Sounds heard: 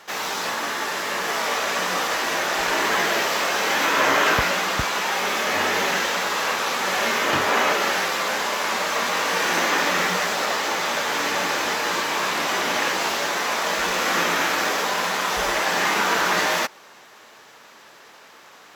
vacuum cleaner